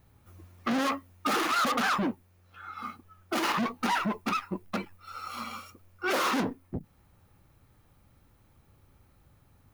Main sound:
cough